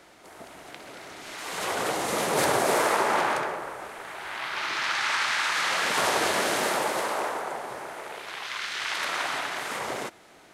124-Portsmouth-Pebble-beach-2-minutes
Seaside recording at the Portsmouth beach April 2012, with an Olympus LS-10.
No filtering, no editing.
Just another day with Stout Games!
beach, field-recording, ocean, pebble-beach, pebbles, sea, stones, stout-games, water, waves